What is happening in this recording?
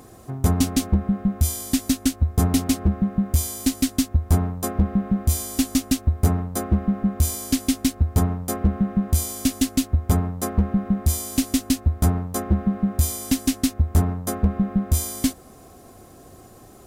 Old plastic synth Arpeggion. Bontemp Master
master, synth, tempi, bon